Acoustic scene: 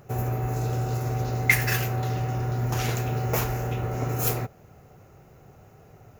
kitchen